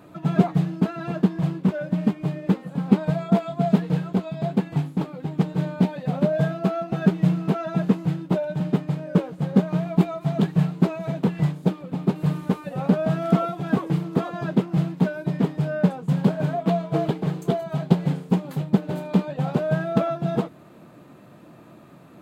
Berber Music Dessert South Marokko
A piece from a Berber tribe of South Marokko. It tells a sad story about a bride who has to go in another village and leave her family to marry.
Atmosphere, Country, Marokko, Public, Travel